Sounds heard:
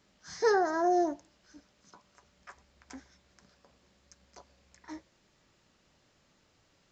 speech, human voice